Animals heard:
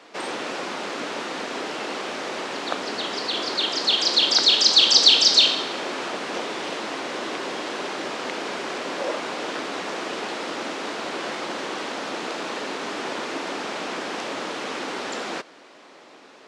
Ovenbird